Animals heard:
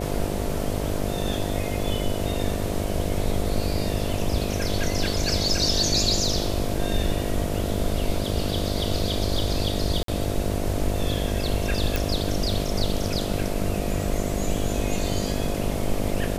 American Robin, Black-and-white Warbler, Black-throated Blue Warbler, Blue Jay, Chestnut-sided Warbler, Ovenbird, Scarlet Tanager, Wood Thrush